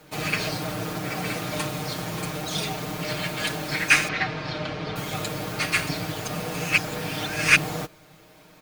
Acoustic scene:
park